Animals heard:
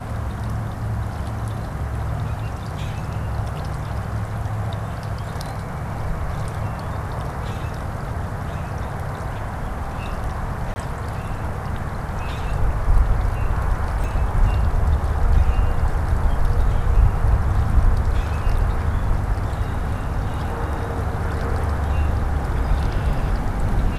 Blue Jay, Common Grackle